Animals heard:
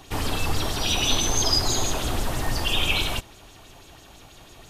Black-throated Green Warbler, Hermit Thrush, Ovenbird, Red-eyed Vireo